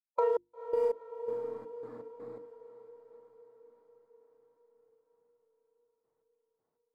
Red Bull Summer
Listen to the sound of these gorgeous cans of energy drinks. every can that is recorded in this samplepack has still not been opened.
pure, drink, energy, dong, dose, clang, metallic, can, gorgeous, ting, ding